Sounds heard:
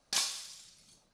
shatter, glass